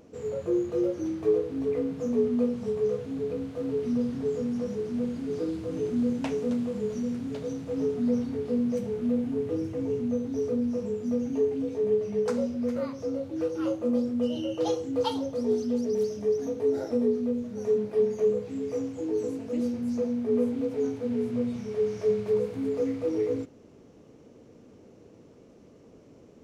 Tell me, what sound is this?
Angklung (xylophone) - Bali
Angklung (traditional Balinese bamboo xylophone) recorded in the Neka garden, Bali, Indonesia
Sundanese, percussion, gamelan, Indonesia, traditional, Asia, angklung, keris, bamboo, Neka, Bali, music, xylophone, field-recording